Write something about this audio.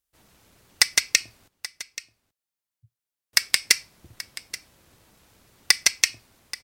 A Spanish castanets recording with noise removal after selecting a noise profile. At the end, a fade out.